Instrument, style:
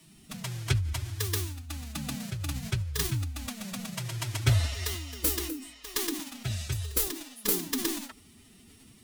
drum kit, rock